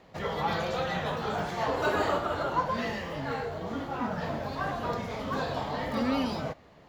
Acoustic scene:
restaurant